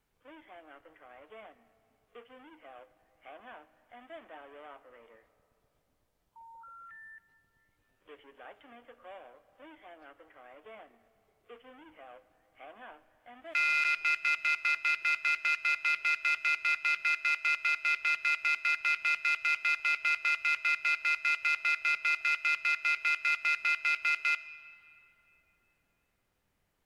Land line phone sequence starting with dial tone then the infamous "if you'd like to make a call..." followed by the dreaded EENEENEENEENEENEENEEE sound. Recorded with old phone suction cup recorder thing.
dial-tone, land-line, off-the-hook, telephone, us